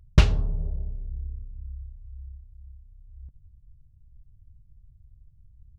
BD22x16-LP-O~v05
A 1-shot sample taken of an unmuffled 22-inch diameter, 16-inch deep Remo Mastertouch bass drum, recorded with an internally mounted Equitek E100 close-mic and two Peavey electret condenser microphones in an XY pair. The drum was fitted with a Remo suede ambassador batter head and a Remo black logo front head with a 6-inch port. The instrument was played with a foot pedal-mounted nylon beater. The files are all 150,000 samples in length, and crossfade-looped with the loop range [100,000...149,999]. Just enable looping, set the sample player's sustain parameter to 0% and use the decay and/or release parameter to fade the cymbal out to taste.
Notes for samples in this pack:
Tuning:
LP = Low Pitch
MLP = Medium-Low Pitch
MP = Medium Pitch
MHP = Medium-High Pitch
HP = High Pitch
VHP = Very High Pitch